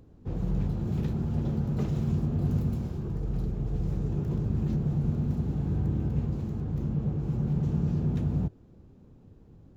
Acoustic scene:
bus